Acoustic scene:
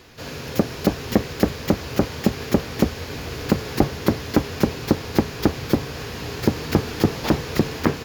kitchen